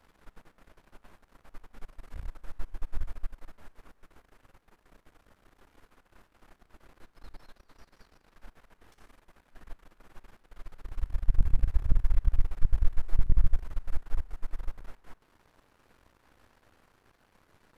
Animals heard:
Yellow-rumped Warbler